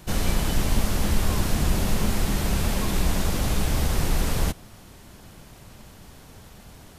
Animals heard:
Hermit Thrush